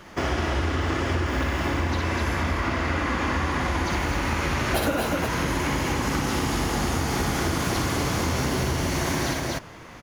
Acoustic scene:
street